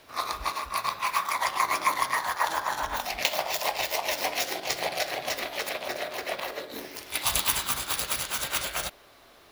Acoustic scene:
restroom